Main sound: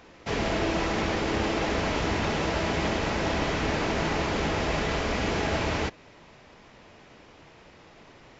fan